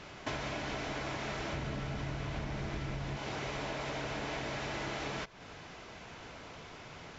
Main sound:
fan